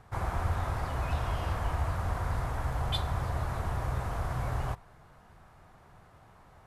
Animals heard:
Red-winged Blackbird